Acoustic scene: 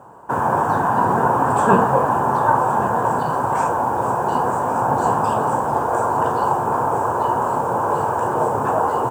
residential area